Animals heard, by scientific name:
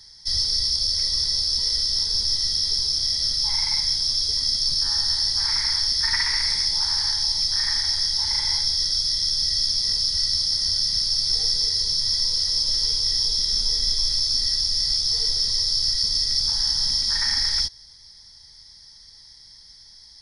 Boana albopunctata